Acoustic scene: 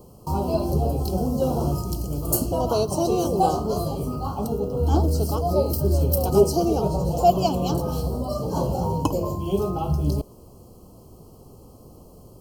crowded indoor